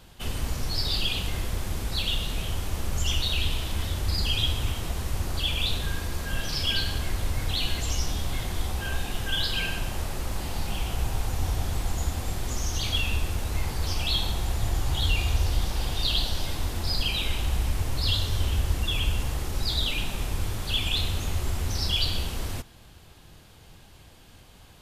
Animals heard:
Black-capped Chickadee, Blue Jay, Eastern Wood pewee, Red-eyed Vireo